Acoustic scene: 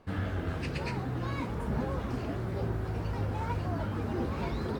residential area